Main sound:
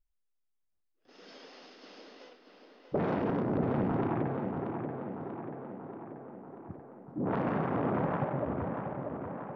sigh